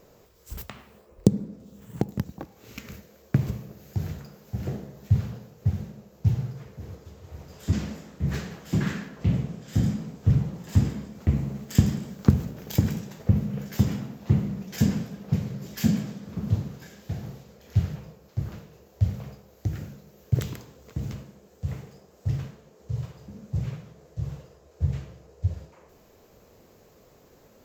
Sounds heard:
footsteps